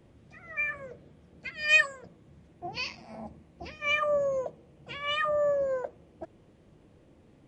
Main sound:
cat meow